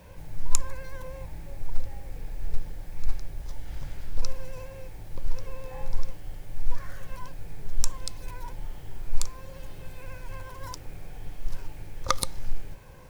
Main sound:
mosquito